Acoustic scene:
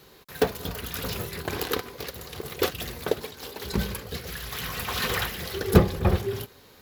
kitchen